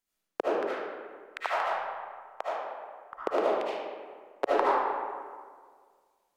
A really strange FM patch that I made on my Nord Modular, he really has a mind of his own. This one is sort of rhythmic.